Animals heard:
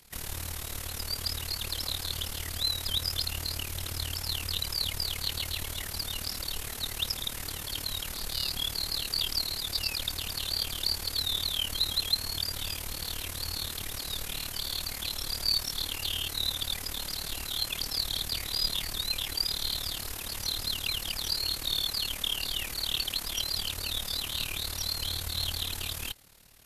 Eurasian Skylark, Warbling White-eye